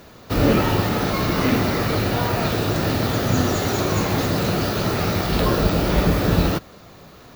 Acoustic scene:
park